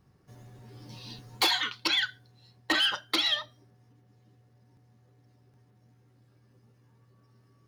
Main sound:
cough